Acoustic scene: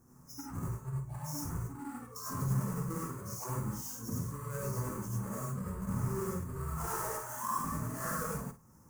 crowded indoor